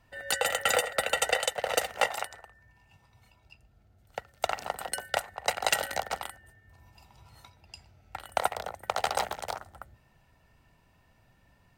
This audio plays dog food poured into a bowl.
Food, Kibble